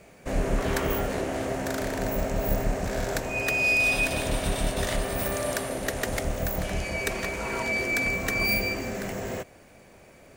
city buzz noise